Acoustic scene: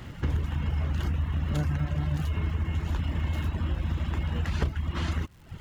park